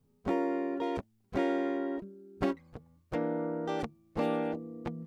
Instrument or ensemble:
acoustic guitar